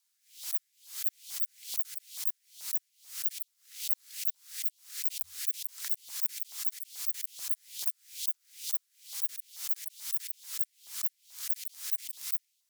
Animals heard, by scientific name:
Phaneroptera falcata